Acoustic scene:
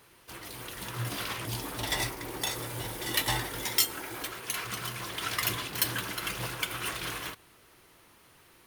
kitchen